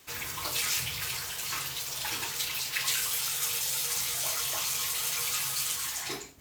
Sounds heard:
running water